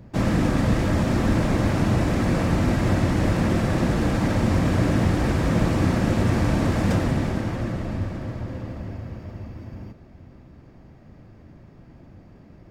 This is my kitchen stove exhaust fan, close miked.
Mic: Sennheiser MKH 416